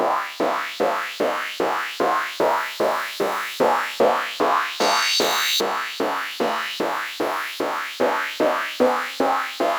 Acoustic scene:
crowded indoor